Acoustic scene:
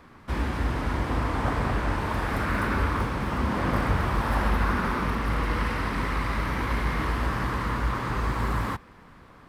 street